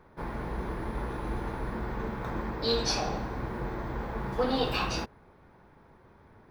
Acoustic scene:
elevator